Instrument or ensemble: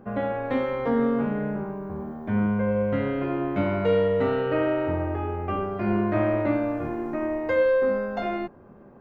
solo piano